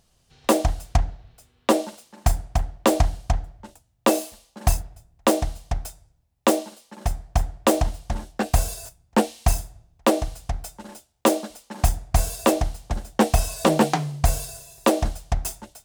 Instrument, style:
drum kit, funk